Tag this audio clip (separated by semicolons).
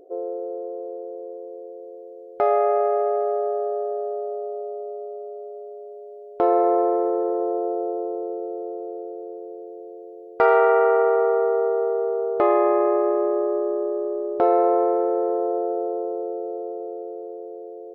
120; beat; blues; bpm; Chord; Fa; HearHear; loop; Rhodes; rythm